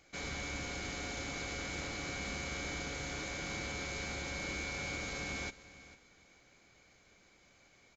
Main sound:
pump